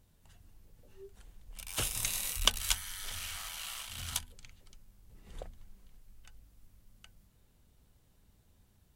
A medium format camera. Shutter release at 1 second.
camera, format, mechanic, medium, old, relase, shutter